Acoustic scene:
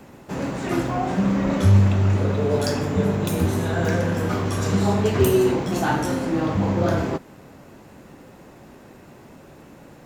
restaurant